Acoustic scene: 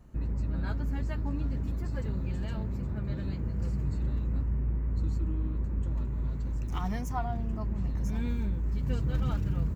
car